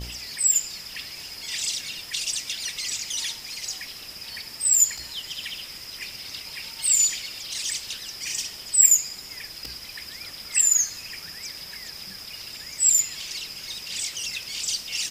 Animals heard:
Southern Black-Flycatcher, White-browed Sparrow-Weaver